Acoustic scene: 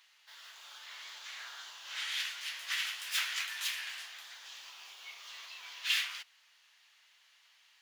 elevator